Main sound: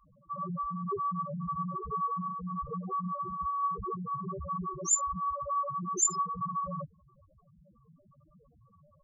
slide rail